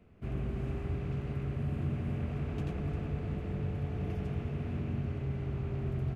bus ride through the city from a passenger’s point of view.